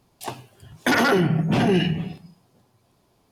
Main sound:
throat clearing